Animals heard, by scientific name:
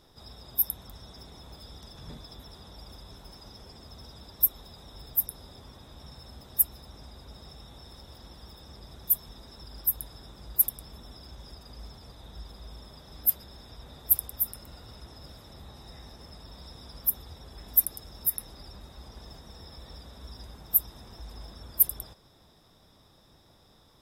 Caedicia simplex